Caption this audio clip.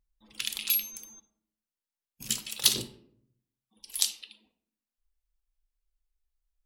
picking up keys from a table
car-keys, keys, OWI, pick-up, table